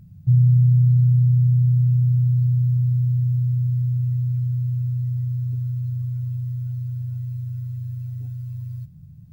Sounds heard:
guitar, plucked string instrument, musical instrument, music